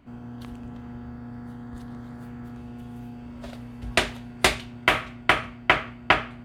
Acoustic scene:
kitchen